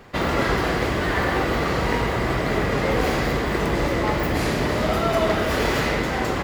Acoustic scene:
crowded indoor